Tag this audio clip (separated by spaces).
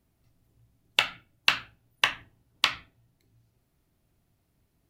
footsteps foley heel